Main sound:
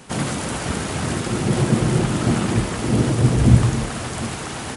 rain